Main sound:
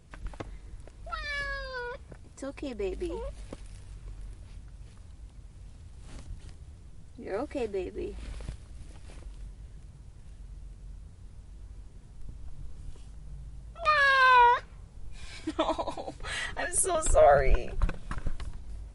cat meow